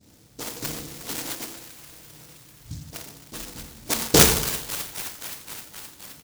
Recorded with a black Sony IC digital voice recorder.